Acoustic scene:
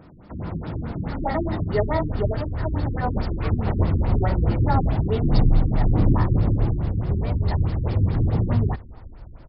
subway